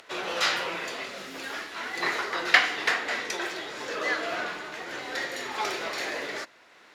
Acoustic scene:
crowded indoor